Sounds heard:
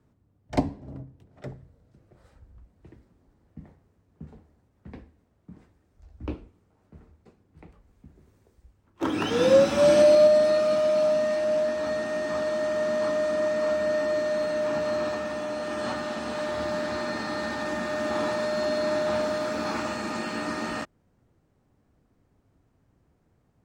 door open close, footsteps, vacuum cleaner